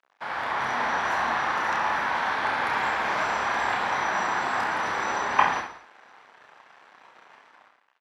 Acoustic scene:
street